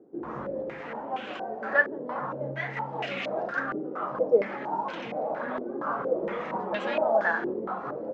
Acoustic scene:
crowded indoor